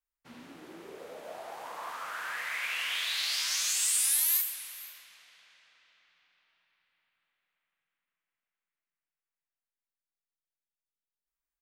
Simple uplifting sound, made on a rainy sunday. Try to use it in my trance music production.